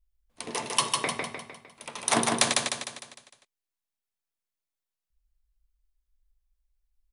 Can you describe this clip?
Manija puerta
casa, acero, puerta